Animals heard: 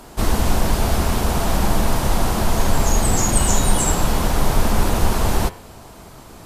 Blackburnian Warbler, Hermit Thrush